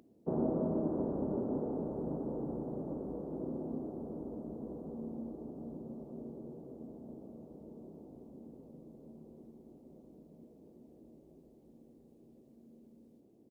Alien Planet 2
lo-fi, planet, fx, alien, abstract, future, sounddesign, sound-design, organic, soundeffect, sfx, strange, sci-fi